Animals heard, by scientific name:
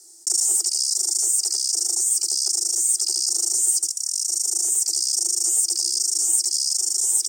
Amphipsalta zelandica